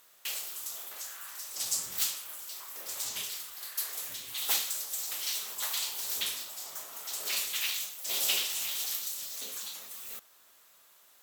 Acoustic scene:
restroom